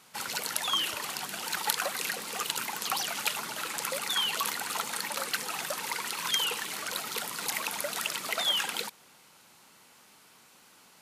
A recording from my iPhone of a River in the Cordoba´s Sierras in Argentina, you can hear some birds to on the background.
Grabación realizada con mi Iphone de un rio de las Sierras en Argentina, se pueden escuchar algunos pájaros en el fondo.